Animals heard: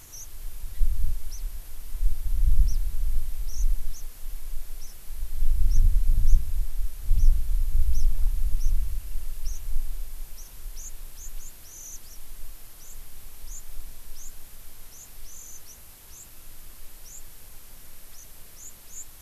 White-crowned Sparrow